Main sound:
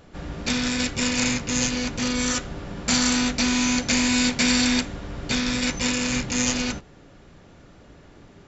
slide rail